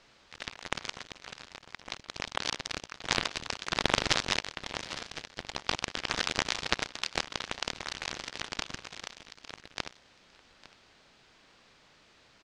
Electrified granules v2
Synthesized granular noise.
charge, crack, current, dots, electric, electricity, Granules, itching, noise, particles, spark, tesla, voltage, volts